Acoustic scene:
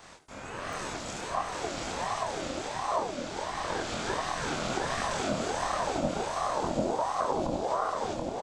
street